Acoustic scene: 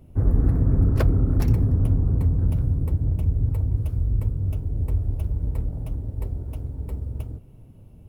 car